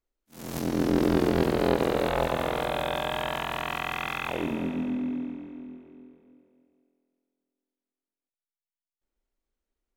space engine
effect, fx, synth